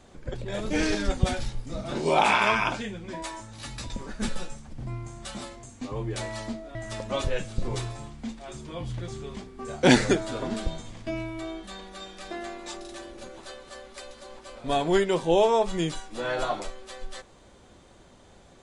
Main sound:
speech